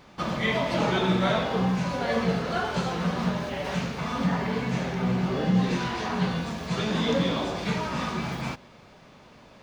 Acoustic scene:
cafe